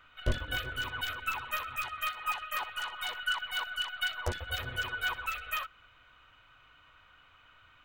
Fool Synth 47
My absolute favorite! It starts with a loose boom followed by spacey and melodic sounds plus rhythmic and random noise in the background.
Made with Ableton Lives Operator plus reverb and beat repeat.
ableton, ableton-live, awesome, live, melodic, noise, operator, rhythmic, software-synthesizer, spacey, synth, synthesizer, synthetic